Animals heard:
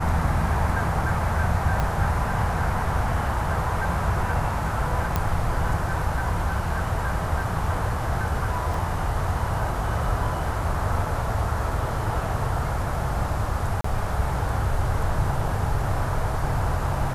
Canada Goose